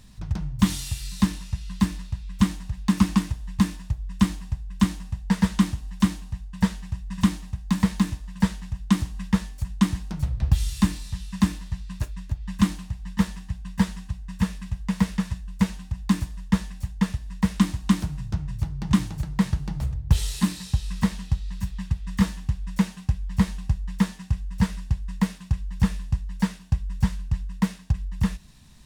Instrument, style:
drum kit, rock